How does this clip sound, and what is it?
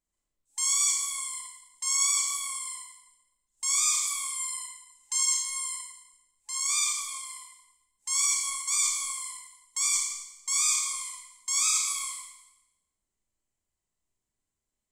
ruber duck big 1
squeek, duck, rubber